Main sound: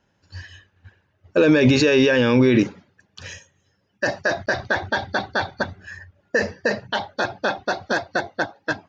laughter